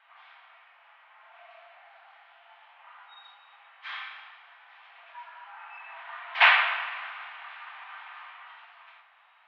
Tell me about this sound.
hall ambience
Ambience of a echoey open space shared between a few small stores
ambience, ambient, building, conversation, crowd, echo, mall, people, room, store, talking, tone